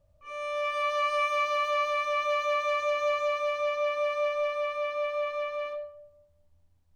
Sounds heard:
bowed string instrument, musical instrument, music